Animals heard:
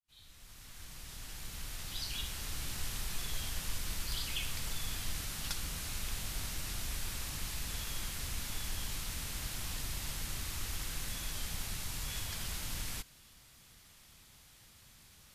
Blue Jay, Red-eyed Vireo